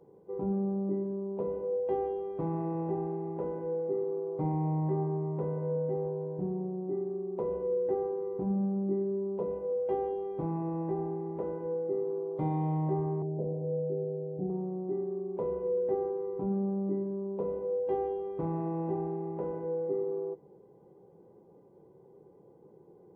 Dark loops 208 piano without melody long loop 60 bpm
60bpm, bpm, bass, loops, 60, piano, dark, loop